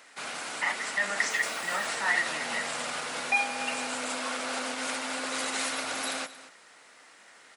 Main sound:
bus